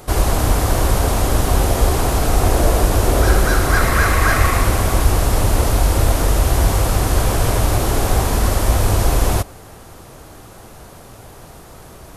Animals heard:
American Crow